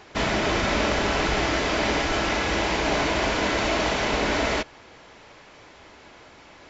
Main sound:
fan